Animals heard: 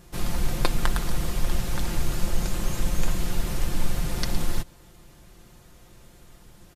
Black-and-white Warbler